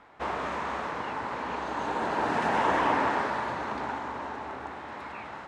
ambience Vienna street Handelskai cars pass by people walk birds
Ambience recording on the street "Handelskai" in Vienna, Austria.
Recorded with the Fostex FR2-LE and the Rode NT-4.
ambience, ambient, atmo, atmosphere, austria, birds, cars, city, field-recording, handelskai, pass-by, people, sterreich, street, traffic, vienna, walk, wien